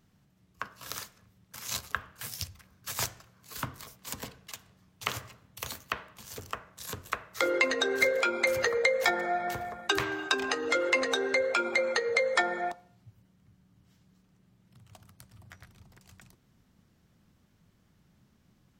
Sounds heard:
bell ringing, keyboard typing, phone ringing